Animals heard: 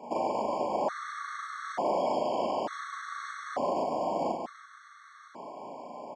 Red-winged Blackbird